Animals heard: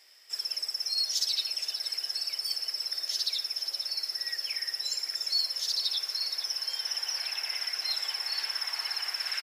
Red-backed Scrub-Robin